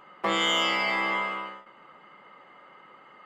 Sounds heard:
plucked string instrument, musical instrument, music